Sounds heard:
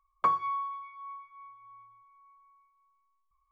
piano, keyboard (musical), musical instrument, music